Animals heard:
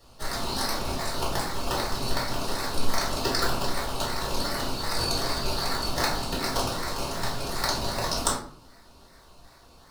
Apapane